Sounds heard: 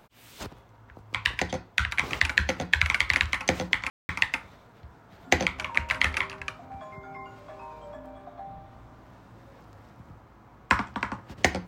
keyboard typing, phone ringing